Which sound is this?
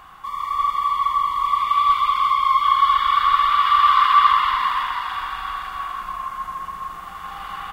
This is a kind of surreal horror ambience I made from a recording in audacity. Applied the Paulstretch as usual and played a little with the speed and roomtone. Hope you guys can use it for all your creepy horror projects!